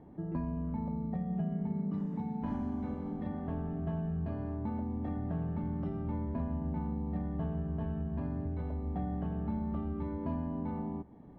Joy Safari
A happy song with a stable hypnotic 'build up'.
acoustic, ambient, drums, guitar, happy, hypnotic, music, pizzicato, song, strings, xylophone